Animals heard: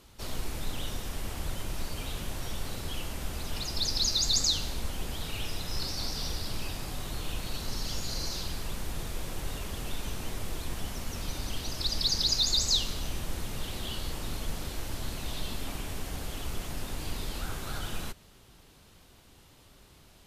American Crow, Black-throated Blue Warbler, Chestnut-sided Warbler, Eastern Wood pewee, Red-eyed Vireo, Yellow-rumped Warbler